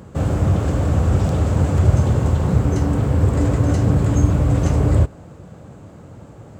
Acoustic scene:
bus